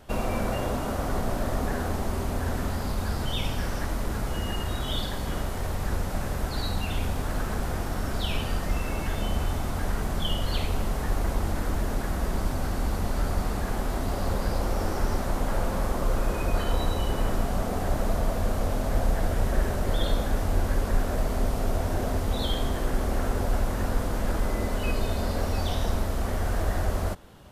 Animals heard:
Black-throated Green Warbler, Blue-headed Vireo, Hermit Thrush, Northern Parula